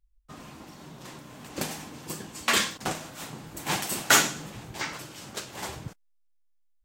strong sound wind